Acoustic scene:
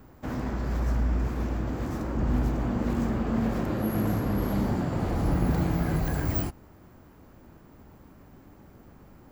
street